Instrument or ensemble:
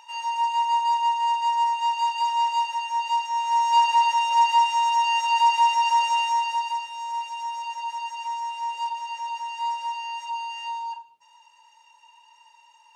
baroque alto recorder